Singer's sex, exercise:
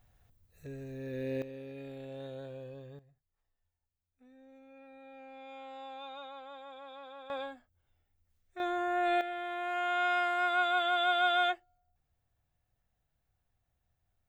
male, long tones